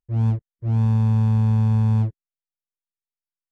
artificially created ship horn sound for amateur movie
boat, horn, ship